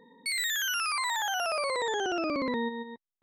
07-Galaga Dive 2
This sound, created with OpenMPT 1.25.04.00, is what I will use in a custom game creation. The game is "Galaga Arrangement Resurrection."
arcade, games, video-games